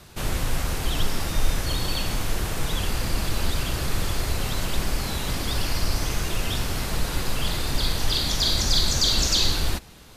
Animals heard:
Black-throated Blue Warbler, Black-throated Green Warbler, Ovenbird, Pine Warbler, Red-eyed Vireo